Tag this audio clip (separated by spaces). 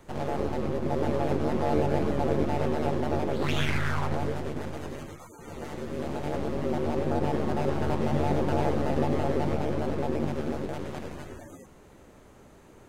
Machine Machinery Mechanical Sci-fi Synthetic